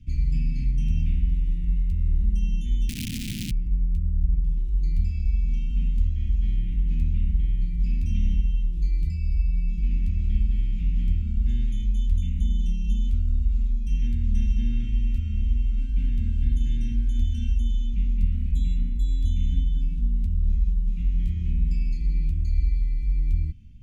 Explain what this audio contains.
Gahcomojo Rising Loop
backing, bass, guitar, loop, music, synth